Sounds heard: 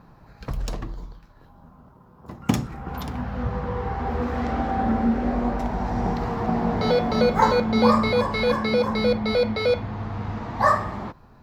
bell ringing, door open close